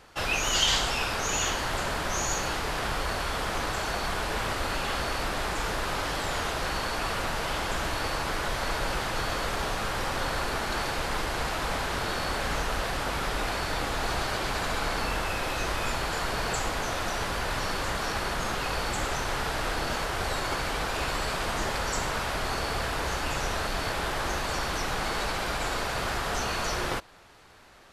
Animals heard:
Buff-throated Saltator, Crimson-fronted Parakeet, Rufous-tailed Hummingbird